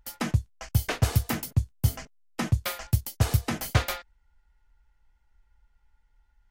Vexst SoFunky 11OBPM Sans Jungles Snares
A beat with a very funky bassline. Just fooling around more with VEXST's wonderful snares.
beat, funky, loop, mix